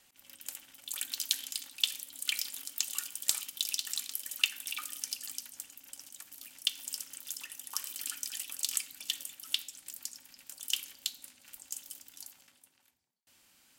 Sound of urination - Number 1